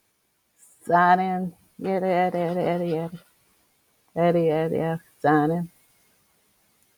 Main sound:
sigh